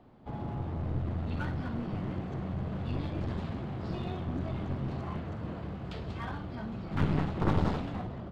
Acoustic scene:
bus